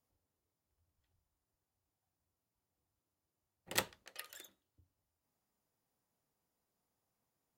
opening and closing door